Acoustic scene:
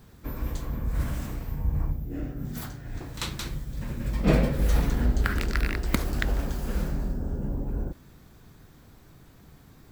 elevator